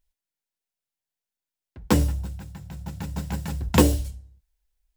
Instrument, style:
drum kit, funk